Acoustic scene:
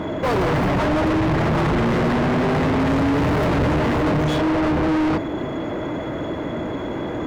bus